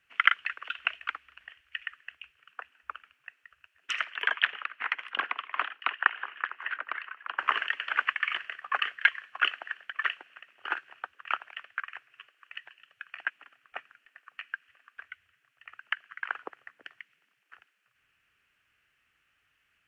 keyboard keys underwater
underwater recording of several computer keyboard keys hitting each-other.
OKM II Studio-> MD.